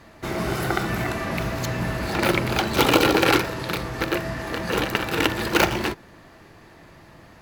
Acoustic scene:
cafe